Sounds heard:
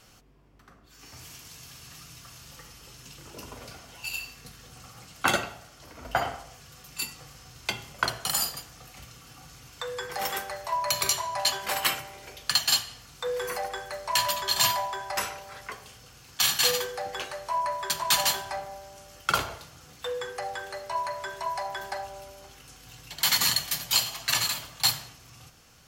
cutlery dishes, phone ringing, running water